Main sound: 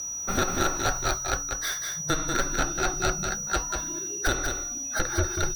laughter